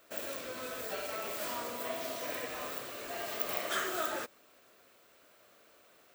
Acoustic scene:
subway station